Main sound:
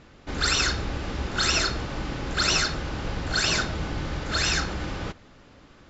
slide rail